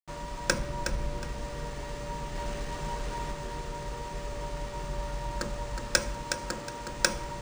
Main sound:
valve